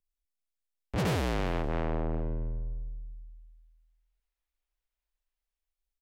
HK sawnOD Fsharp3
bass-drum, f-sharp, hardstyle, kick, kickdrum, overdrive, percussion, saw